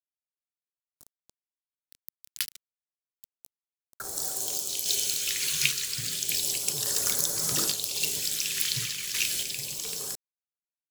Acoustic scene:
restroom